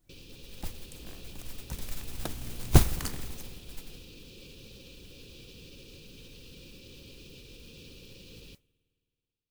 heavy barefoot on wood bip
Bare feet walking on a hardwood floor
footsteps, floor, bare, walking, hardwood